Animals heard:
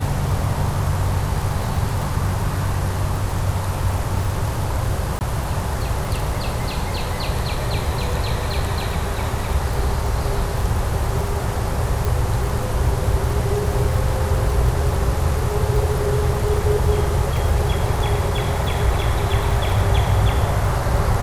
Northern Cardinal